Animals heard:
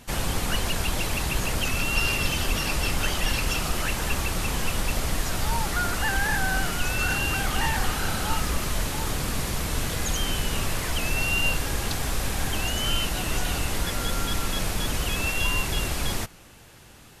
Blue-naped Mousebird